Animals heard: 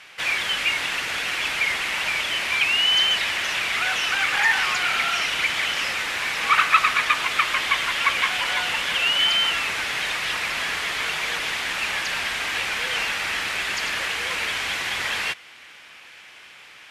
Blue-naped Mousebird